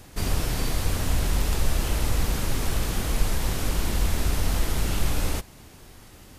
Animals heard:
Hermit Thrush